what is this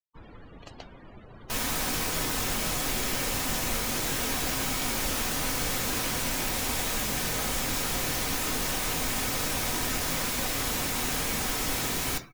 A recording of a person cracks g their fingers. This sound can be used for numerous things such as, rise crispies or a chair making noise.